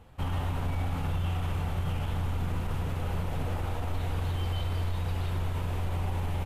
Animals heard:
Hermit Thrush, Ovenbird, Scarlet Tanager